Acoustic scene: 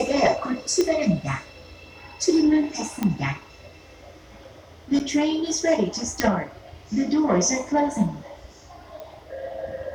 subway